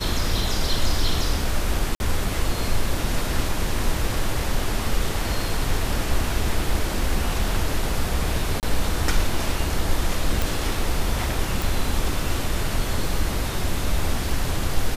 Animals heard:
Black-capped Chickadee, Ovenbird